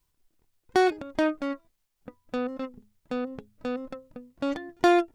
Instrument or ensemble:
acoustic guitar